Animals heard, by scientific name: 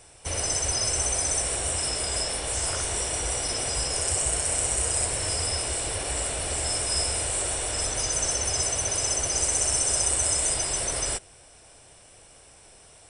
Phyllomedusa distincta